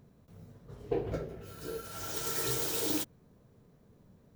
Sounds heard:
running water